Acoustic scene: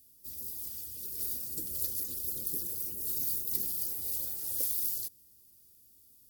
kitchen